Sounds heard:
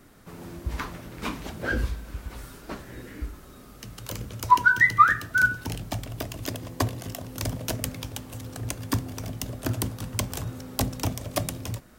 footsteps, keyboard typing, phone ringing